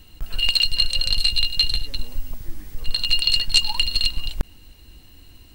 Ice rattling in a shaken glass, recorded with a stereo microphone